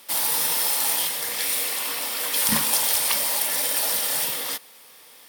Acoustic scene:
restroom